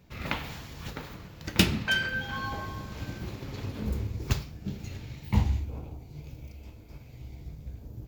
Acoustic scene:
elevator